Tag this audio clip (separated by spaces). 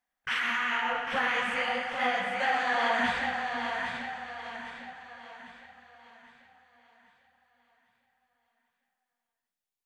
variety synth crushed gritar distort bit guitar blazin